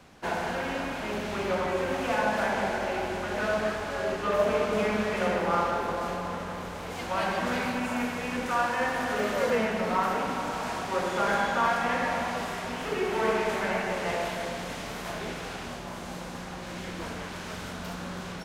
Los Angeles Union Station
Walking through L.A's Union Station, a hub for trains and busses.